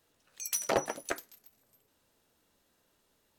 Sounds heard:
shatter, glass